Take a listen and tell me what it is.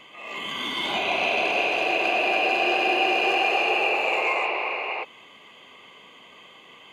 2. of 4 Monster Screams (Dry and with Reverb)
Monster Scream 2 WET
wet, Huge, Growl, Spooky, Film, Scream, Roar, Movie, Creepy, Sounddesign, Sci-Fi, High, Fantasy, Mystery, Horror, Atmosphere, Scary, pitch, Game, Creature, Eerie, Strange, Effect, Sound-Design, Sound, Reverb, Monster